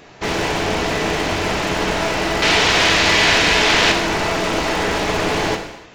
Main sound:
fan